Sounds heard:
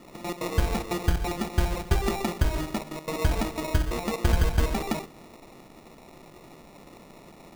drum kit, percussion, musical instrument, music